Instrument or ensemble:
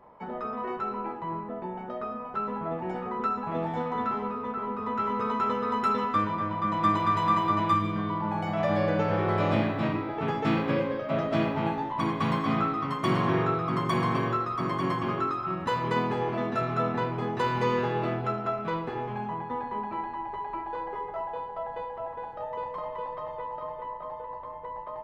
solo piano